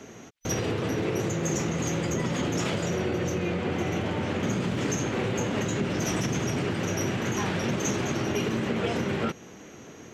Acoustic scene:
bus